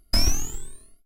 STAB 012 mastered 16 bit
An electronic percussive stab. Another industrial sound which makes me
thing about a spring, this time with a pitch bend on it. Created with
Metaphysical Function from Native Instruments. Further edited using Cubase SX and mastered using Wavelab.